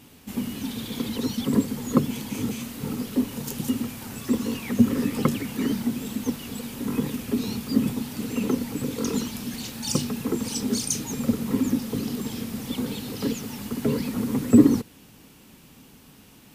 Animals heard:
White-browed Sparrow-Weaver